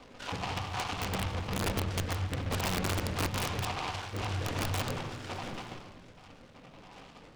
KELSOT12 longer slide hydrophone deeper
Booming sound created via an avalanche on Kelso Dunes recorded on hydrophone buried in dune.
california, mojave-desert, musical, sand